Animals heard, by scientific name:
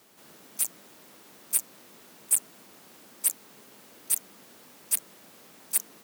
Eupholidoptera schmidti